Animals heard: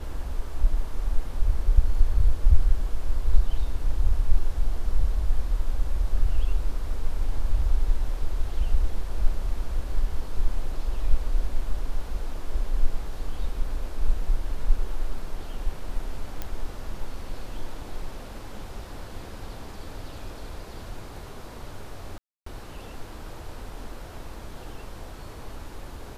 Black-throated Green Warbler, Ovenbird, Red-eyed Vireo